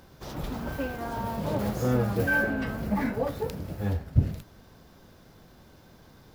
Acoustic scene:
elevator